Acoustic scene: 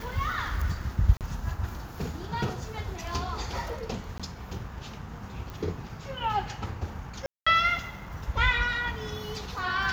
park